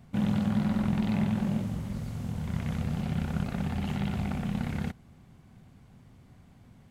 br Harleys Utah Hill 1
Harley motorcycles going up a hill.
motorcycles, harley, field-recording